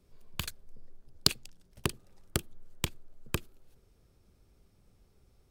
forest stick sticks wood stone hit carpenter woodcutter axe handmade manual work craft crafting handcraft handcrafting 3
work, carpenter, handmade, axe, wood, stone, craft, handcrafting, sticks, stick, forest, crafting, handcraft, woodcutter, manual, hit